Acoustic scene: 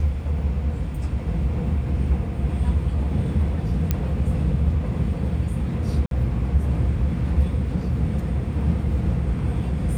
subway